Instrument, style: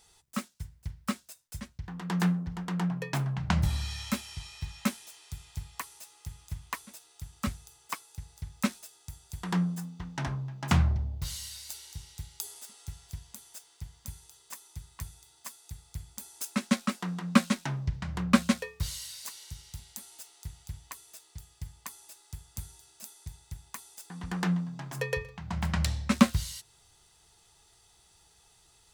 drum kit, latin